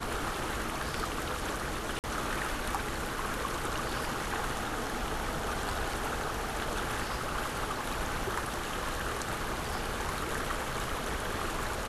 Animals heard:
American Woodcock